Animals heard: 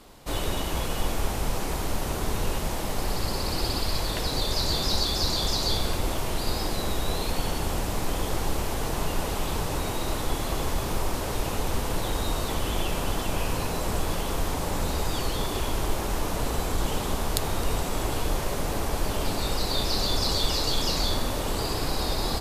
Black-capped Chickadee, Blackpoll Warbler, Eastern Wood pewee, Ovenbird, Pine Warbler, Veery, Wood Thrush